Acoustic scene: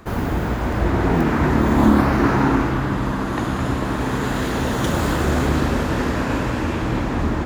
street